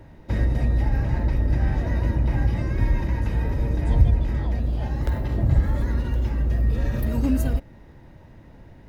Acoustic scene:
car